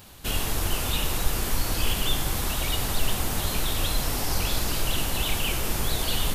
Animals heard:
Red-eyed Vireo